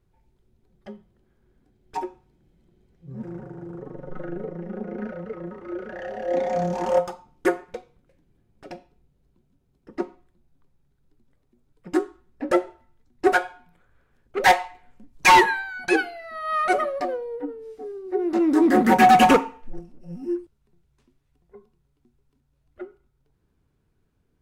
AltFloete GeraeuschMix
noise made with air pressure into open alt flute (without mouth piece)